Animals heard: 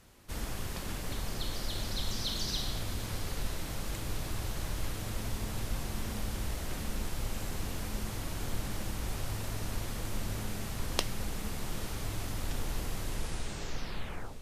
Ovenbird